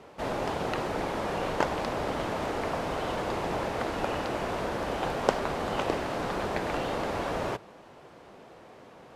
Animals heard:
Red-eyed Vireo